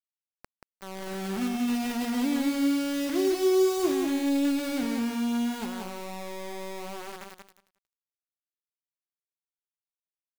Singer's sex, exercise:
male, arpeggios